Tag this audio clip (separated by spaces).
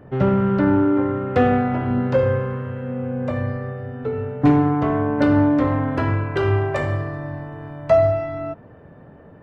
piano acoustic